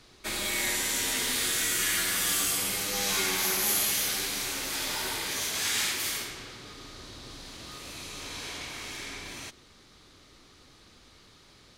Construction site 3
Field recording taken near a construction site. No post-processing.
city, construction-site, field-recording, industrial, noise, urban, work